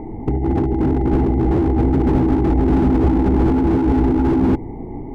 Spooky Ambiance #1
I recorded me just saying 'OOOOOOOOOO' using Audacity, with effect from Sound Blaster Z's Voice FX.
Useful for Spooky places.
spooky, ambiance, haunted, horror